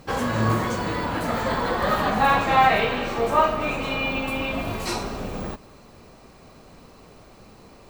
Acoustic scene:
cafe